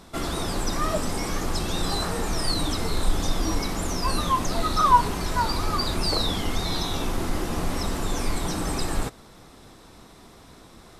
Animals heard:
Rufous-collared Sparrow, Yellow-backed Oriole